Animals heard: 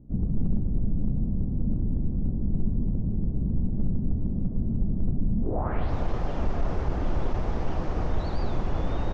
Black-capped Chickadee, Eastern Wood pewee, Red-eyed Vireo